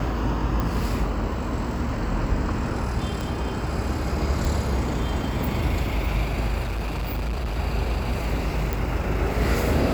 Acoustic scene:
street